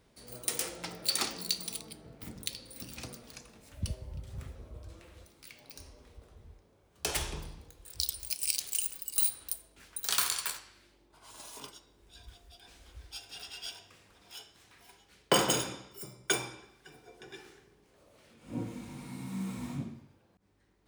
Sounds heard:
cutlery dishes, door open close, keychain